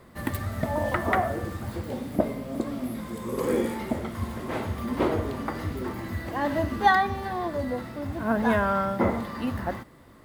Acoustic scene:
restaurant